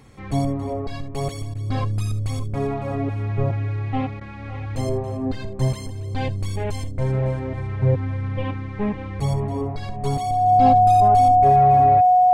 Tisserand-RainyCityAmbience
instrumental, jingle, movie, loop, ambience